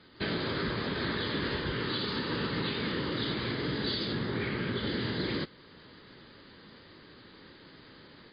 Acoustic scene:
park